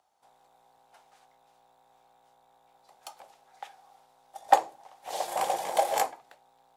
Pulling a steel chair